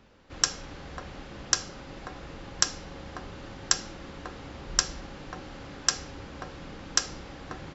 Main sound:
valve